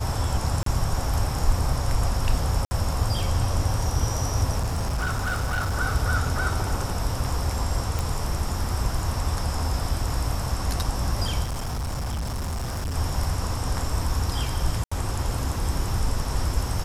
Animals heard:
American Crow, Northern Flicker